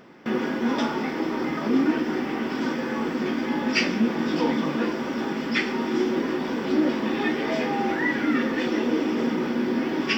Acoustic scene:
park